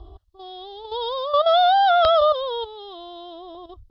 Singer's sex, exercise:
female, scales